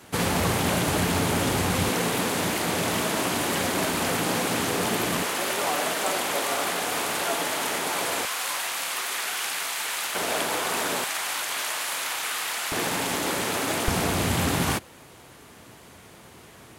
0374 Fish market 2
Fish tank and people talking in the background at Noryangjin Fish Market.
20120718